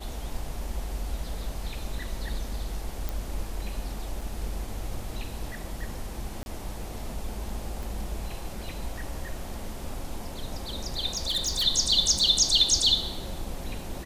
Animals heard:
American Goldfinch, American Robin, Ovenbird